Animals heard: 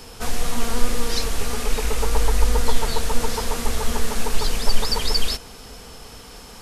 Chukar, Hawaii Amakihi